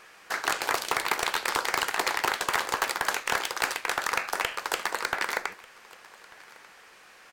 Small audience clapping